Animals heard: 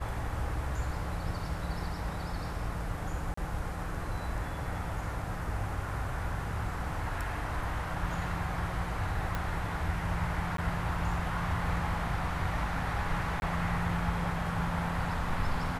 Black-capped Chickadee, Common Yellowthroat